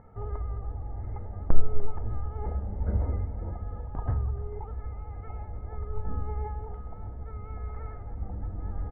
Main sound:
mosquito